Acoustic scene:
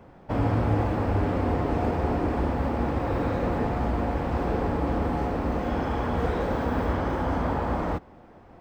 subway station